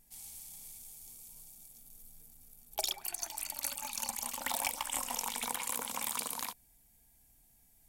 Opening soda can and pouring soda
carbonated, drink, pouring, soda